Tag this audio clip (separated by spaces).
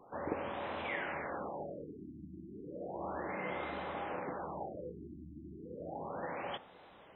birds canyon field rjecina